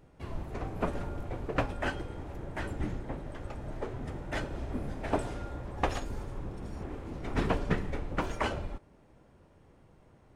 Gasoil train leaves station, slowly. Tupiza, Bolivia.
Small train station in Tupiza, south Bolivia.
Recorded with Zoom H4N using internal mics (XY). Mics at a 50 cm distance from the rails.
bolivia, field-recording, gasoil, machine, rail, train, tupiza